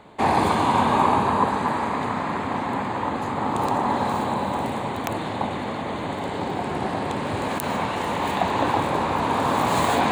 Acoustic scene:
street